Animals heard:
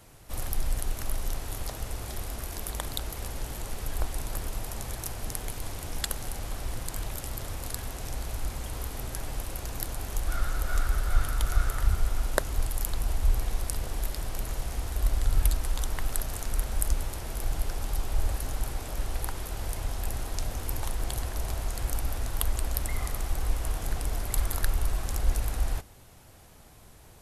American Crow, Red-bellied Woodpecker